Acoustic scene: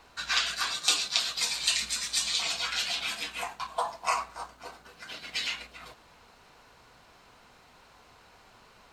restroom